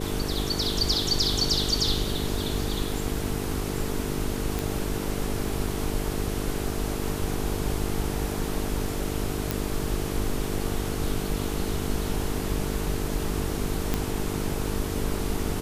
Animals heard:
Ovenbird